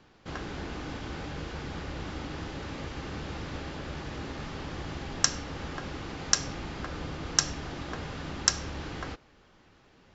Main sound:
valve